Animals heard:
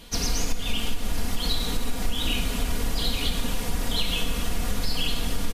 Black-throated Blue Warbler, Red-eyed Vireo